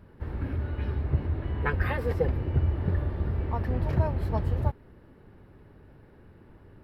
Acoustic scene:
car